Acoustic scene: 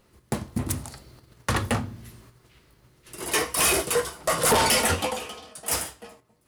kitchen